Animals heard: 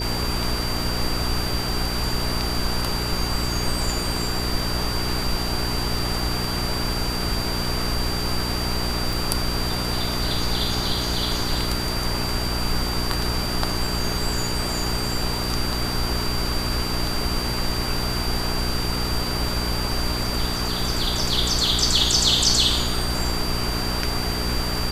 Blackburnian Warbler, Ovenbird